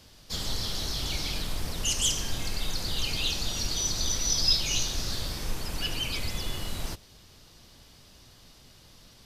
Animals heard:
Black-throated Blue Warbler, Black-throated Green Warbler, Chestnut-sided Warbler, Ovenbird, Red-eyed Vireo, Wood Thrush